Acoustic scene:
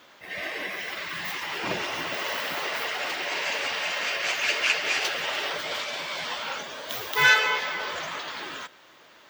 residential area